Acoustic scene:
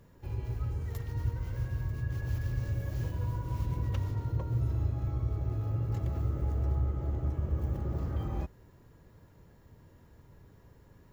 car